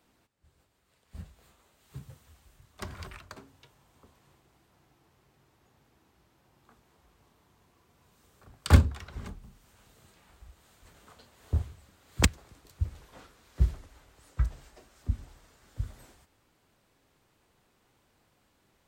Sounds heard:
footsteps, window open close